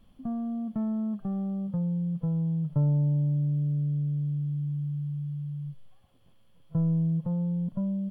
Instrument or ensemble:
electric guitar